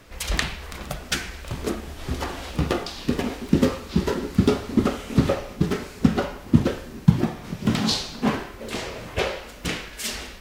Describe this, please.
footsteps wooden stairs barefoot
walking on wooden stairs barefoot
barefoot, downstairs, footsteps, stairs, upstairs, walking